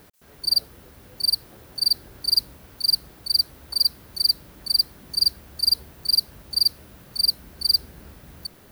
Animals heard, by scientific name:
Gryllus campestris